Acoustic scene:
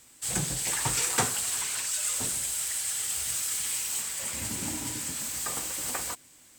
kitchen